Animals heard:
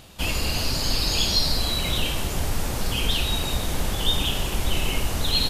Brown Creeper, Eastern Wood pewee, Pine Warbler, Red-eyed Vireo